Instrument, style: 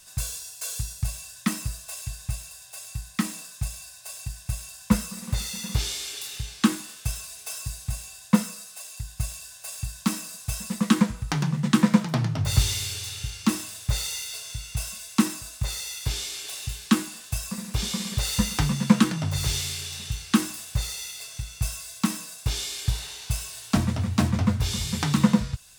drum kit, hiphop